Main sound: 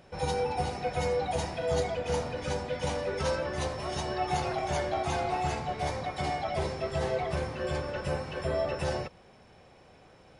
speech